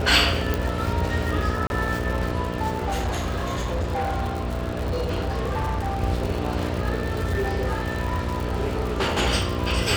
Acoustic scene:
restaurant